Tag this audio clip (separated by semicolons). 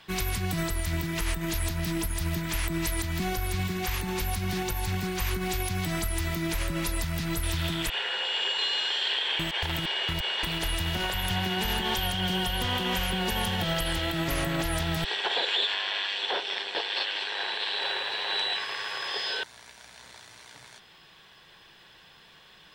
wave; star; radio; sounds; future; space; SUN